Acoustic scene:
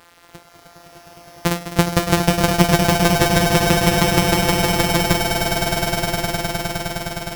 kitchen